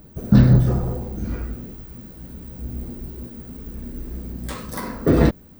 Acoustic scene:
elevator